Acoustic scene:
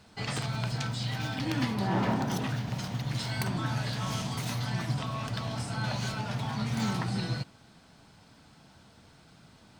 restaurant